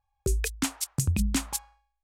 A 808 style break/loop For some reason isn't a real loop. You need to set the loop points.
166bpm, 808, break, minimal, style